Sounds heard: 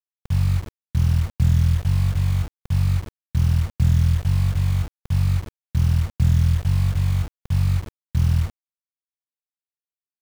bass guitar, guitar, plucked string instrument, musical instrument, music